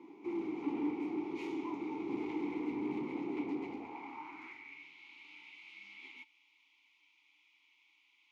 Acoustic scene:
bus